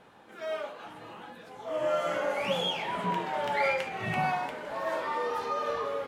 Loud party, drunk crowd
Party, chatter, cheer, club, crowd, drunk, loud, people, shout, walla